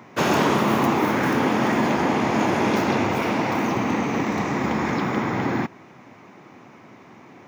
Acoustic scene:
street